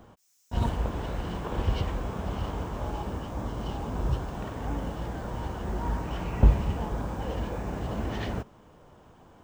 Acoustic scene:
residential area